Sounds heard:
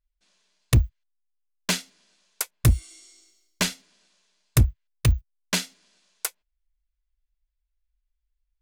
drum kit, percussion, musical instrument, music